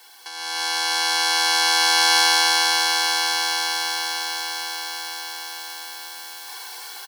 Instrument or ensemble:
clavisynth